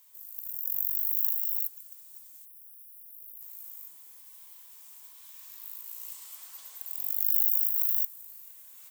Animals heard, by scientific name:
Saga hellenica